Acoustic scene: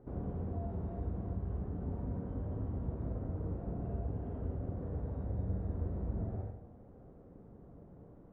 subway station